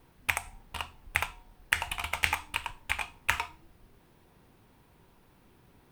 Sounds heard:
computer keyboard, typing, domestic sounds and home sounds